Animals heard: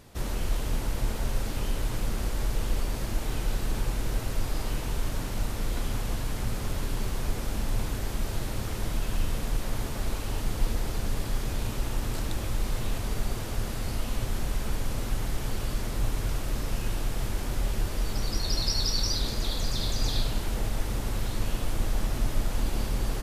Ovenbird, Red-eyed Vireo, Yellow-rumped Warbler